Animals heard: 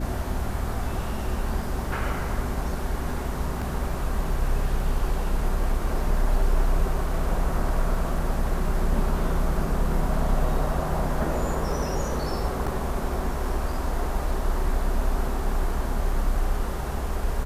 Black-throated Green Warbler, Brown Creeper, Red-winged Blackbird